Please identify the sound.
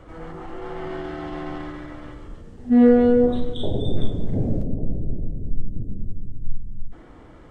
Sub Sul FONDO
Submarine touching bottom of the ocean. Something slow heavy and metallic sit in its final position, creaks, metal stress, muffled sound.
bottom, metallic, muffled, ocean-heavy, touching